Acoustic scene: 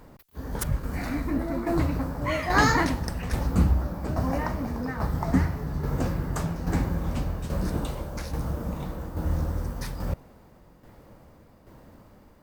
residential area